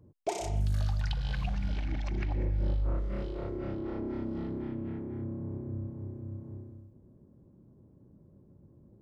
Sound of transformers made from various synthesizers
Reggae, A, House, transformers, 1, WaterminD